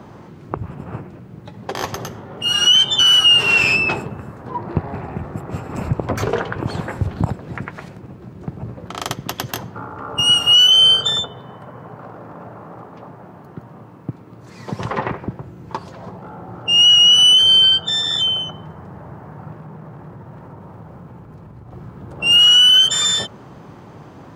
Squeaking Exterior Door Glass Metal Monster
This is a stereo recording of an exterior glass and metal door on a university campus in New Jersey, USA. There are several articulations of the door here that lend themselves to creature and robot noises. There is a whimper and a sigh and a screech as well as some ticking and clicking. This reminded me very much of baby godzilla type noises. I've put these into IRIS 2 and had a good time making synth patches with them.
breath, close, creak, dino, dinosaur, door, growl, metal, spectral, squeak, whimper